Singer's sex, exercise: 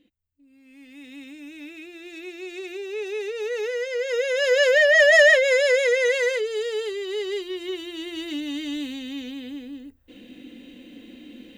female, scales